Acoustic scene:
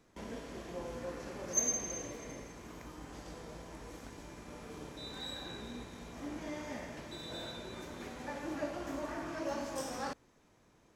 subway station